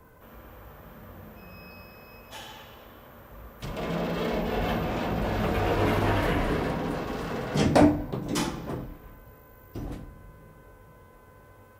PB SFX ELEVADOR 02
Elevator sound recorded in Porto during a tv series shooting set between takes.
zoom f8
sennheiser MKH8060